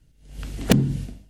Closing a 64 years old book, hard covered and filled with a very thin kind of paper.
paper, percussive, lofi, loop, noise, household, book